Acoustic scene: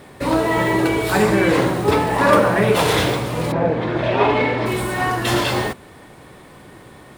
cafe